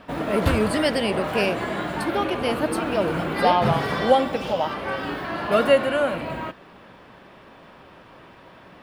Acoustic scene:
crowded indoor